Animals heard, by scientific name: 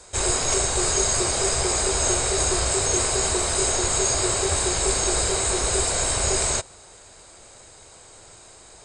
Boana faber